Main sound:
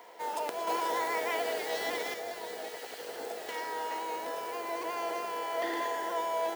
mosquito